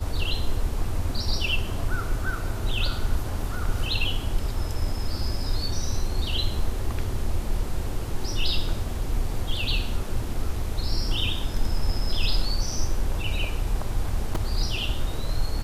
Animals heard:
American Crow, Black-throated Green Warbler, Eastern Wood pewee, Red-eyed Vireo